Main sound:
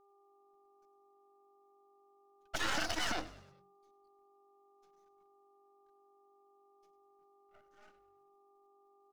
cough